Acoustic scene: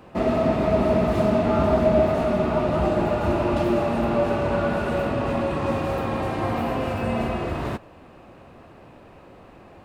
subway station